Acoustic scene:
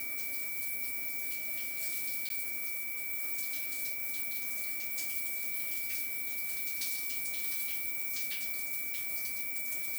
restroom